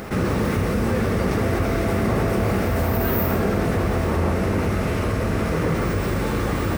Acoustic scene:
subway